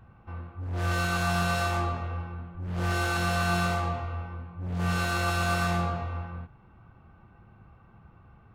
I´ve experimented a lil bit with the new halion 5 (an amazing sampler ;) ). I think this alarm sounds pretty nice. If you wanna use it for your work just notice me in the credits
Dimebag